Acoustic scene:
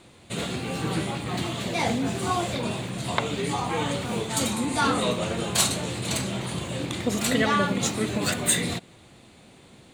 crowded indoor